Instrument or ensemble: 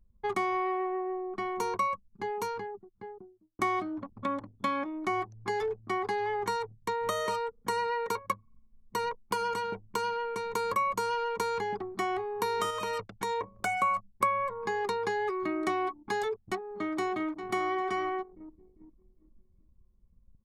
acoustic guitar